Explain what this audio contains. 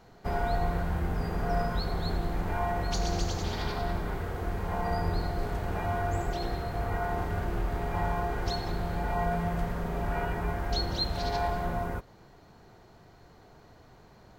distant churchbells
Shortly before 10 am on a Sunday morning in Hanover / Germany. Churchbells from at least two churches. Sennheiser MKH40 microphones, Shure FP-24 preamp into LS-10 recorder.
bells, church, churchbells, city, field-recording, town